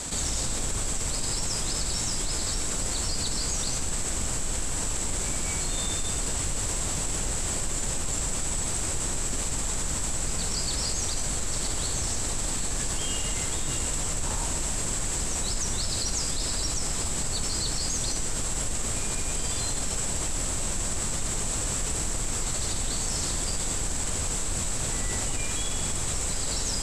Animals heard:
Canada Warbler, Common Yellowthroat, Golden-crowned Kinglet, Hermit Thrush, Magnolia Warbler